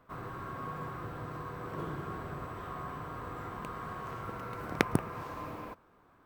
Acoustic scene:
elevator